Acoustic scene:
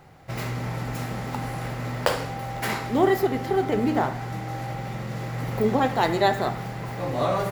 cafe